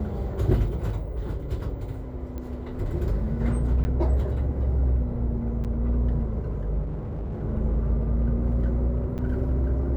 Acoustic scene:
bus